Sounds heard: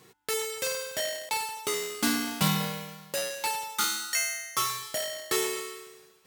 keyboard (musical), musical instrument, music